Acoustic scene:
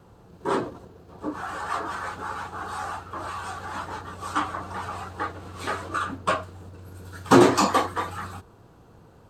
kitchen